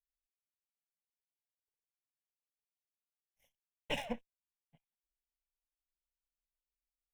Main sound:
cough